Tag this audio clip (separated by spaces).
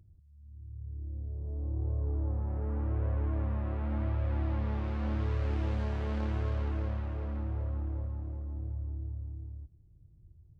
Juno-60 Synth Effect Pulse